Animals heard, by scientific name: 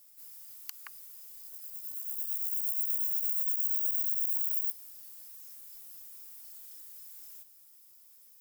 Chorthippus bornhalmi